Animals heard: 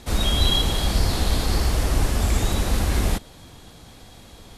Eastern Wood-Pewee, Wood Thrush